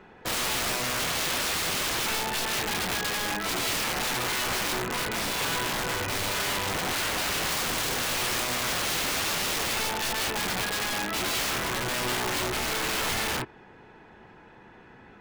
Orchestral adventure theme featuring full orchestra instrumentation.
Hifi, suitable for professional projects.
action, adventure, adventurous, cello, cinematic, danger, dramatic, drums, epic, film, flute, happy, horns, intro, joy, melodic, melody, movie, music, orchestra, orchestral, quality, song, soundtrack, strings, suspense, theme, viola, violin